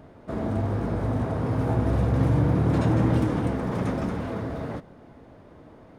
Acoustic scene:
bus